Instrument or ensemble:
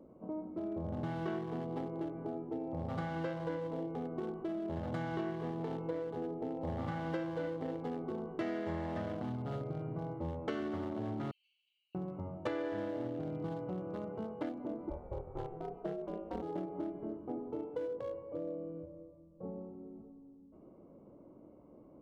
solo piano